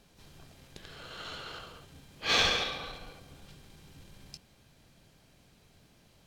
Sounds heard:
sigh, breathing, respiratory sounds, human voice